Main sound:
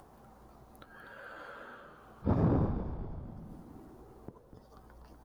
sigh